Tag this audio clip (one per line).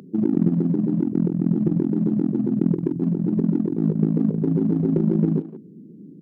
movie
halloween
ghost
insane
scary
horror
fear
theme
video-game
strange
killer
psycho
creepy